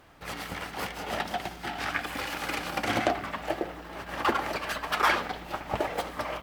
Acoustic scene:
kitchen